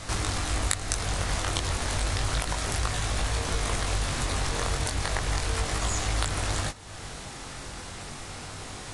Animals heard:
American Robin